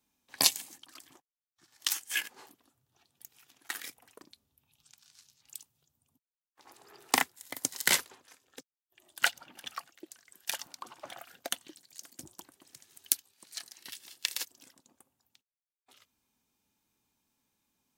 gore gory blood smash flesh murder bone break
Recording a bit gore sound
gore, blood, tear, squelch, flesh, gory